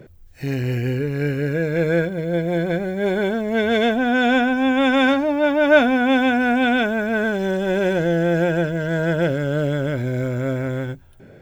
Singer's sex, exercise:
male, scales